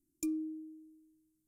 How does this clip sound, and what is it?
A balafon I recorded on minidisc.
percussive, africa